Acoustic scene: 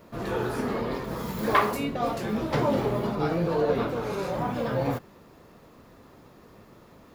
restaurant